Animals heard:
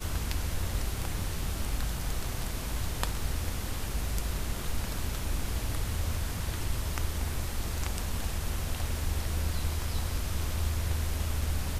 Black-throated Blue Warbler